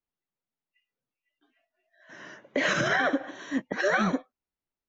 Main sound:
cough